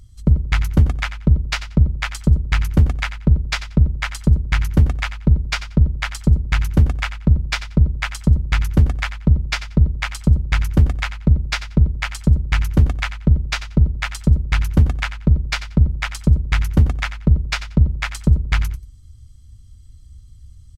Drum loop.
A drum loop made in Reason.
drum, loop